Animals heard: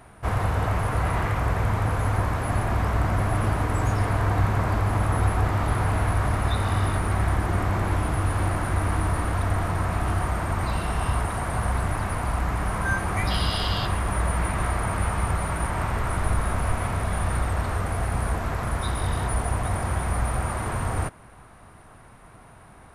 Black-capped Chickadee, Red-winged Blackbird, Tufted Titmouse